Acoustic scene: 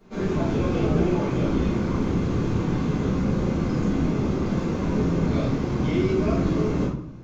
subway